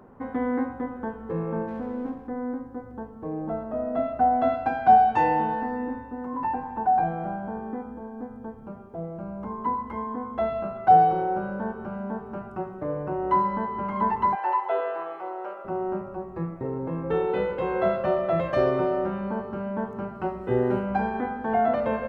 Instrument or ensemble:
solo piano